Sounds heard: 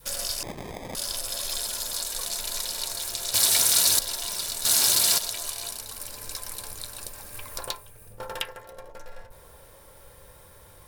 sink (filling or washing), water tap and faucet, domestic sounds and home sounds